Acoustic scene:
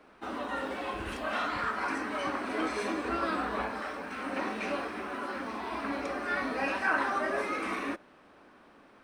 restaurant